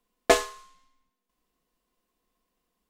Ludwig Snare Drum Rim Shot